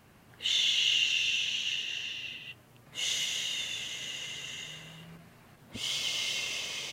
woman sexy shhh
Woman whispering shhhh 4 separate times. Long slow shhhh.
Woman, coffee, hot, naughty, sexy, shhh, shush, steam, whispering